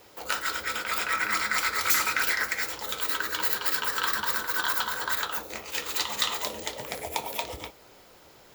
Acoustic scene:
restroom